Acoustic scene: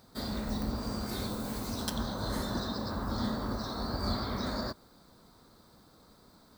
residential area